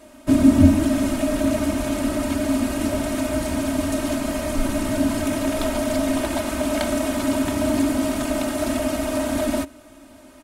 Rain Thunder From Window 01
Recorded with a Zoom H4n onboard microphones, spur of the moment kind of thing. No checking for an optimal recording position, or levels. I just switched it on, opened the window fully and started recording. The batteries were running on empty so I quickly caught as much as I could.